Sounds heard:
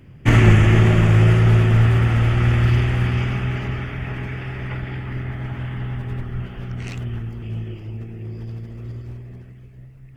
truck, vehicle, motor vehicle (road)